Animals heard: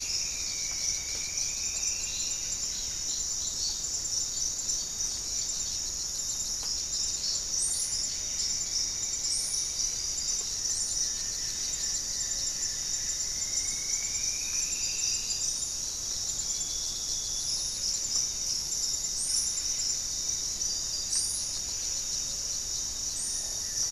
Buff-breasted Wren, Goeldi's Antbird, Paradise Tanager, Plumbeous Antbird, Striped Woodcreeper, unidentified bird